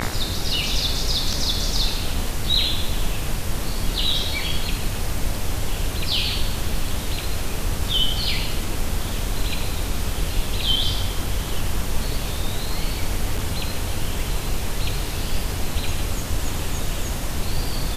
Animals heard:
American Robin, Black-and-white Warbler, Blue-headed Vireo, Eastern Wood pewee, Ovenbird